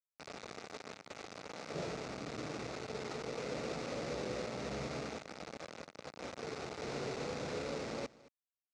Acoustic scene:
bus